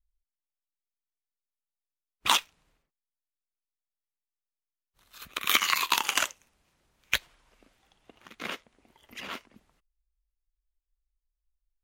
Eat an apple
Eating an apple. Really clean sounds.